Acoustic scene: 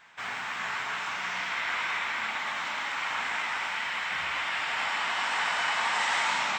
street